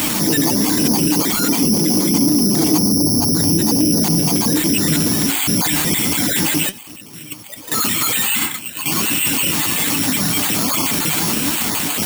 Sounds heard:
thunder, thunderstorm